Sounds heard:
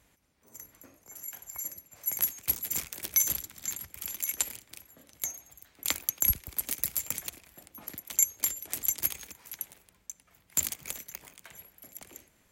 keychain